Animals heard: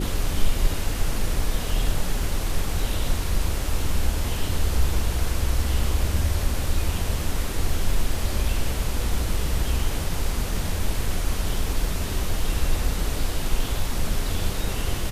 Blue-headed Vireo